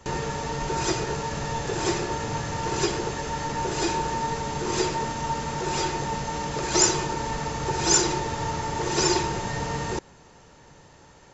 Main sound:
slide rail